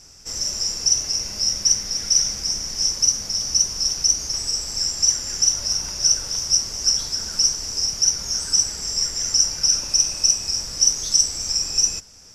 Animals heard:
Buff-breasted Wren, Plumbeous Pigeon, Thrush-like Wren